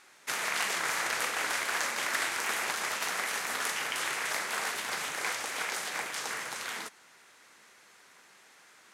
Theatre audience applauding after a song
applaud, applauding, applause, audience, auditorium, cheer, cheering, clap, clapping, claps, concert, crowd, hand-clapping, theatre